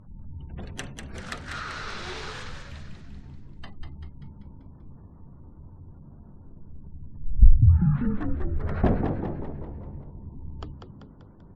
door open close suction air tight
recorded with zoom h4n. door opening and closing to outside. suction/air tight motion